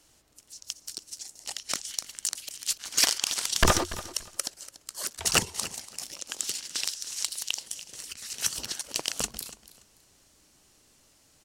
Recorded CandyWrapper01
Opening up some candy from the wrapper.
candy, wrapper